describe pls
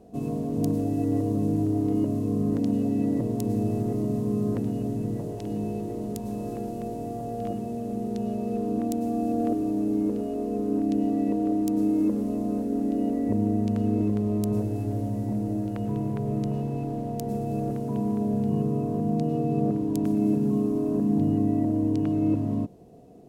Mist rises from the imaginary shores of the electric piano.
ambient, glitch, rhodes